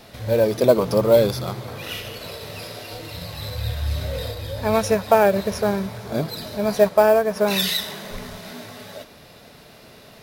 bird-park
From summer 2008 trip around Europe, recorded with my Creative mp3 player.Non stop bird sounds from botanical gardens in Amsterdam
bird, natural, park, relax